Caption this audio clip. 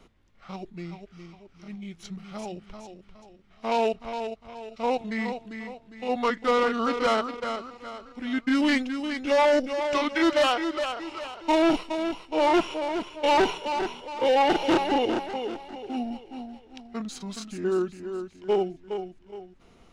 low pitch version of: what will I do, being tormented by a demon. Done with audiocity with echo by Rose queen of scream